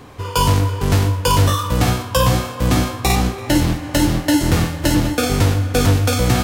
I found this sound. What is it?
Overworld Synth and bass
A full loop with video game sounding synths with modern sounding dance music. Perfect for happier exciting games. THANKS!
happyhardcore, palumbo, sega, synth1, tim, trance, videogame, v-station